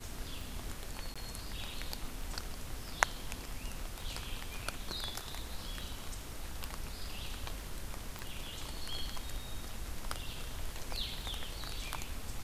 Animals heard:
Black-capped Chickadee, Red-eyed Vireo, Scarlet Tanager